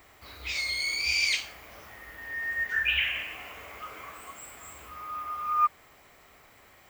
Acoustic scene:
park